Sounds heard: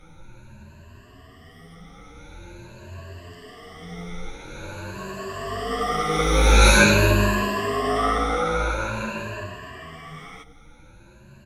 engine